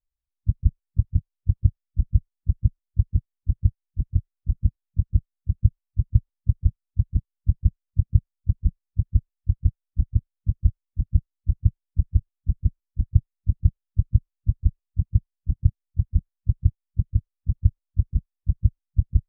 heartbeat-120bpm
A synthesised heartbeat created using MATLAB.
body, heart, heart-beat, heartbeat, human, synthesised